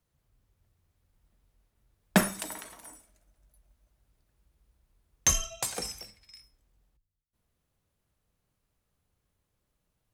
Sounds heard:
shatter, glass